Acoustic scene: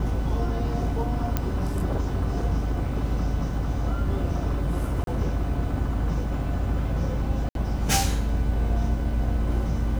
bus